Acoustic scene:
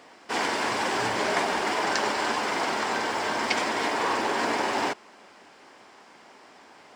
street